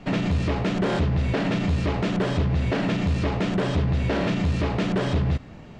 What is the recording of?
variation of "apox-A" with vst slicex (recontruct sample) and soundforge 7 for edition
beat, beats, break, breakbeat, breakbeats, breaks, drum, drumbeat, drum-loop, drumloop, drumloops, drums, loop, quantized, snare